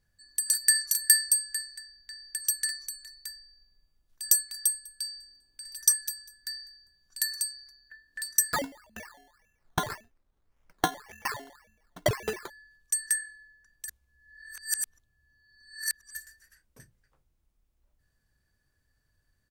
Studio recorded bell microphone schoeps Ortf mixed with Neuman U87
Bells, Foley, Studio